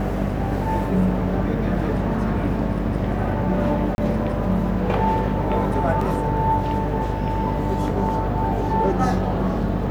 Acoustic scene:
crowded indoor